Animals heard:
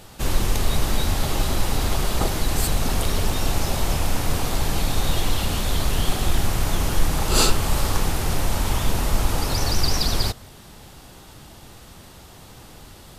Chestnut-sided Warbler, Indigo Bunting, Rose-breasted Grosbeak